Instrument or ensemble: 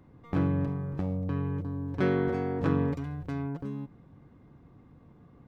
acoustic guitar